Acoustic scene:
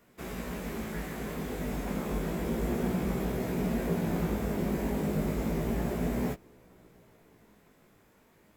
subway station